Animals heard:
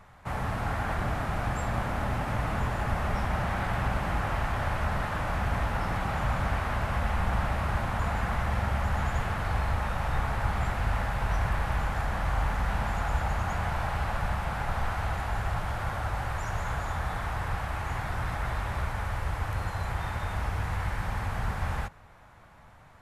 Black-capped Chickadee